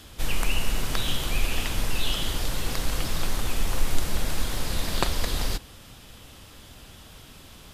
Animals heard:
Ovenbird, Scarlet Tanager